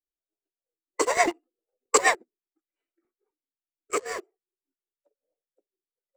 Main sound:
cough